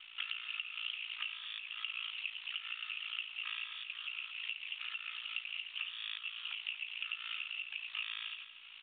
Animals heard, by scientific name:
Scinax perereca, Sphaenorhynchus surdus